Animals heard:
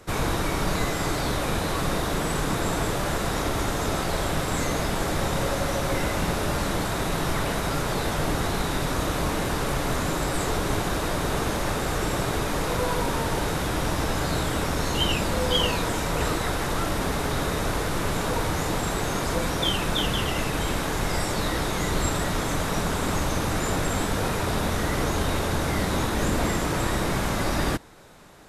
Golden-faced Tyrannulet, Roadside Hawk